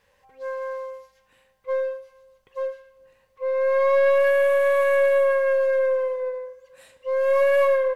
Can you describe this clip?
Flute Play C - 06
Recording of a Flute improvising with the note C